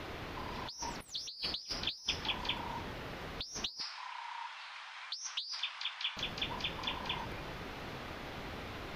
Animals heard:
Baglafecht Weaver, Gray-backed Camaroptera